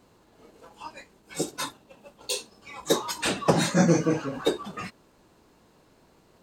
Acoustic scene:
kitchen